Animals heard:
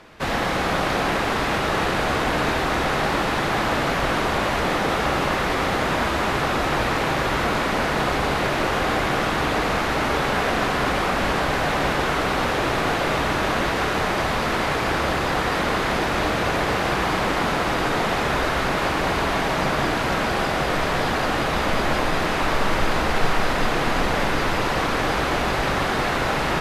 American Pipit